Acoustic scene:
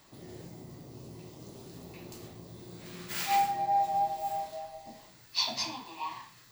elevator